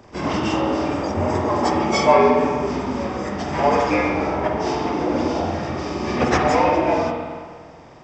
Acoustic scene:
crowded indoor